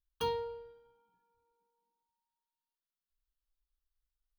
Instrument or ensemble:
harpsichord